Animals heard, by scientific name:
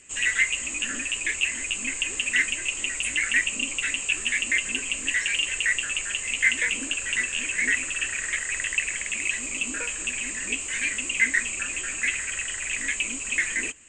Boana bischoffi, Boana faber, Leptodactylus latrans, Sphaenorhynchus surdus